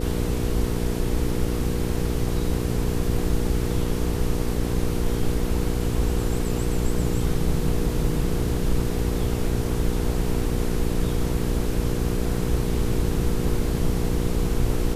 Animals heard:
Black-and-white Warbler